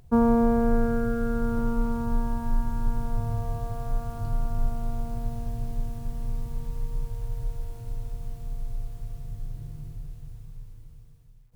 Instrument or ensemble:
grand piano